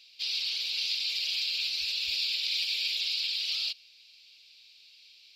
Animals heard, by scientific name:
Henicopsaltria eydouxii